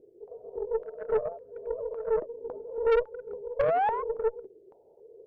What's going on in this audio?
processed-howling
A howling noise. Several sound processors were inserted in signal loop.